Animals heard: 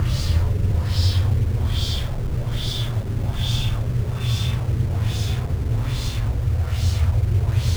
American Robin, Red-eyed Vireo